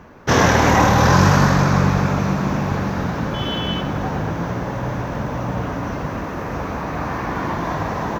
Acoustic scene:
street